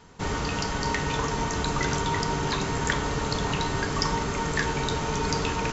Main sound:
pump